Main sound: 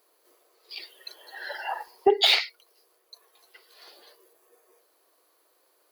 sneeze